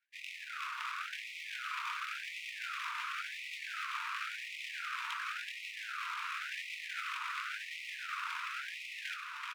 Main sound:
stream or river